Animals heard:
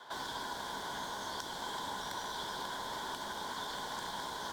Black-throated Green Warbler